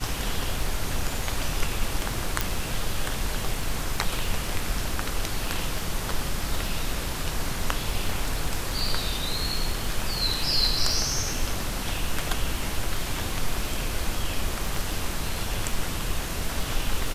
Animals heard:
Black-throated Blue Warbler, Eastern Wood pewee, Red-eyed Vireo